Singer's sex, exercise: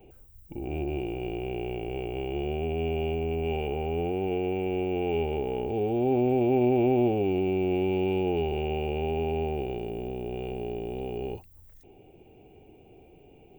male, arpeggios